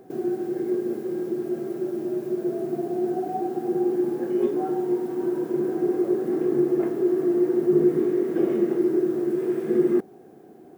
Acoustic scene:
subway